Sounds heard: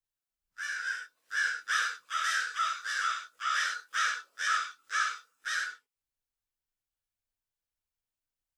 bird vocalization and bird call and bird song, bird, wild animals, animal